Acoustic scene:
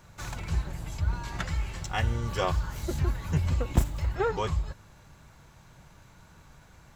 car